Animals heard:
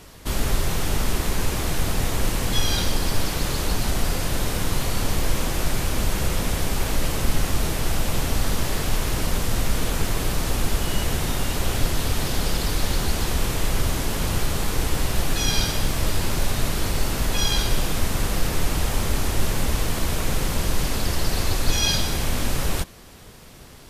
Blue Jay, Chestnut-sided Warbler, Eastern Wood pewee, Hermit Thrush, Ovenbird